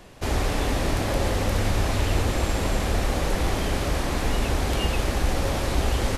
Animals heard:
American Robin